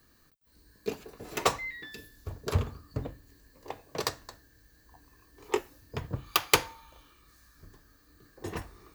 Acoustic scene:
kitchen